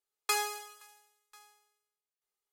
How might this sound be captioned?
Delayed melodic mallet highpassed 115 bpm G#3
This sample is part of the "K5005 multisample 03 Delayed melodic mallet highpassed 115 bpm"
sample pack. It is a multisample to import into your favorite sampler.
It is a short electronic sound with some delay on it at 115 bpm.
The sound is a little overdriven and consists mainly of higher
frequencies. In the sample pack there are 16 samples evenly spread
across 5 octaves (C1 till C6). The note in the sample name (C, E or G#)
does indicate the pitch of the sound. The sound was created with the
K5005 ensemble from the user library of Reaktor. After that normalizing and fades were applied within Cubase SX.
delayed, electronic